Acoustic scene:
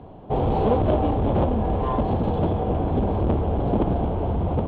bus